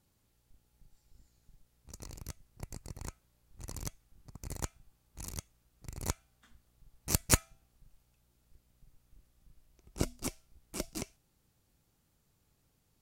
Sounds from a tool used to make balls of ice cream. // Sonidos de un cacharro para hacer bolas de helado.
flickr, noise, ice-cream, tool